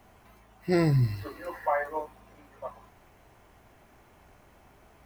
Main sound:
sigh